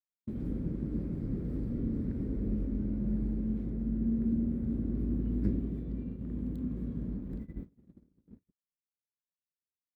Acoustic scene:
residential area